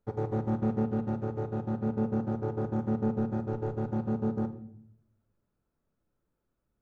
Violin loop2
a violin loop